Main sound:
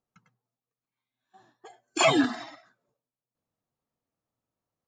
sneeze